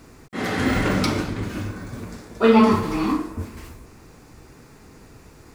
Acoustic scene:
elevator